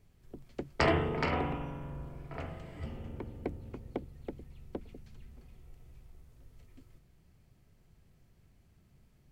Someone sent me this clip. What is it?
door spring03
Contact mic on a door with a spring